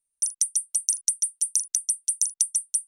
hi hat loop
hat, hi, loop